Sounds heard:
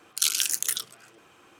chewing and mastication, crushing